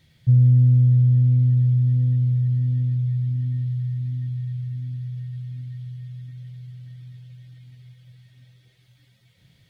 Dist Chr G rock
E (6th) string 3rd fret, A (5th) string 2nd fret. Down strum.
chords, distorted-guitar, guitar, guitar-chords, distortion, rhythm-guitar, distorted, rhythm